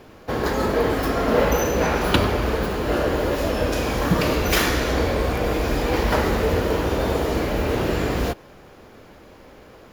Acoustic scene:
elevator